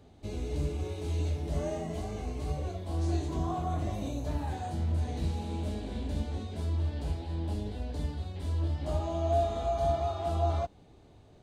pub Vegas7
Atmosphere in the beer restaurant "Vegas" in the Omsk, West Siberia, Russia.
People drink and chatting and having fun, clinking glasses, dishes...
End of a song and start a new song.
Recorded: 2012-11-16.
AB-stereo
beer-restaurant, applause, Russia, Omsk, restaurant, scream, 2012, guitar, pub, dishes, fun, clinking, Vegas, clinking-glasses, glass, live, drunk, people, song, chat, West-Siberia, rock-n-roll, live-sound, noise, drink, beer, music